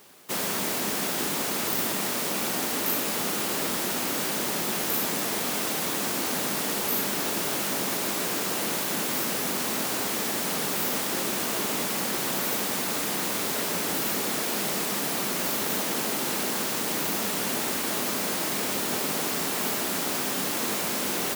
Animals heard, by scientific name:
Isophya clara